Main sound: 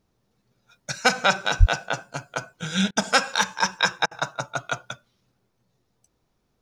laughter